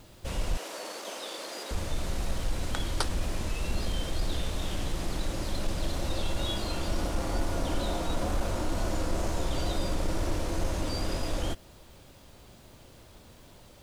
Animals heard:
Black-throated Green Warbler, Blackburnian Warbler, Blue-headed Vireo, Hermit Thrush, Ovenbird